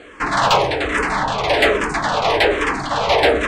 Water dripping on a tin roof, close perspective. Winter, Moscow. An entrance to old tenant building.
AKG c414b-xls-st and Sound Devices 722.